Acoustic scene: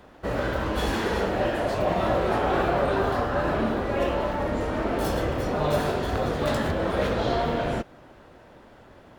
crowded indoor